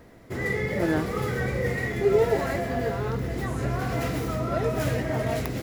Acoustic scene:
crowded indoor